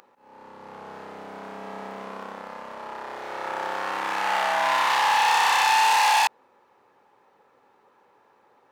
Sci-fi Explosion Build-Up
Some kind of a "jump drive" or a sci-fi power reactor about to explode.
Created with a synthesizer in MuLab.
futuristic, build-up, fx, build, buildup, up, mechanical, machine, future, science-fiction